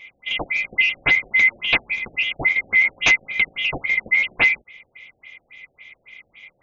electro wave
dance, electronic, electronica, mix, techno